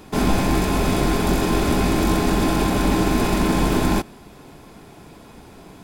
computer noise
background, computer, noise, soundscape